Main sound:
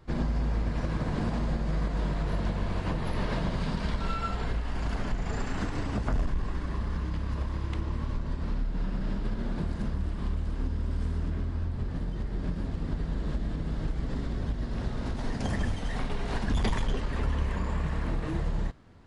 truck